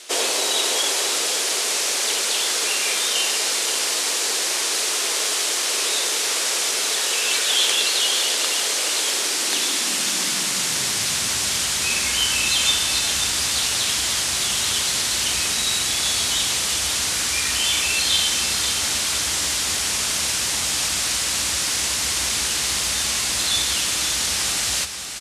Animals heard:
Black-capped Chickadee, Blue-headed Vireo, Swainson's Thrush, Unknown